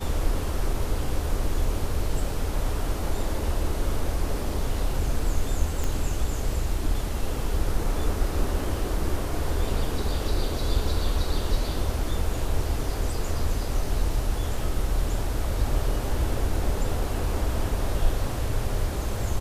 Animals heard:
Black-and-white Warbler, Nashville Warbler, Ovenbird